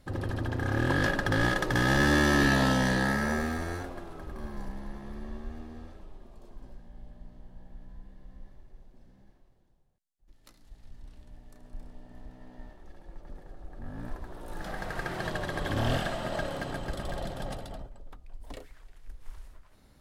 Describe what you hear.
Starting and driving my vespa